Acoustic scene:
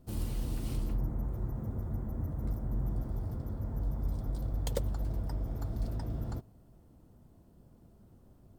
car